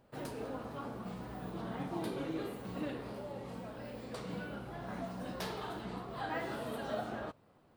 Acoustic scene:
crowded indoor